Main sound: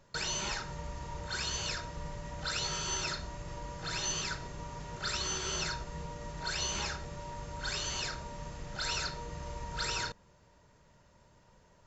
slide rail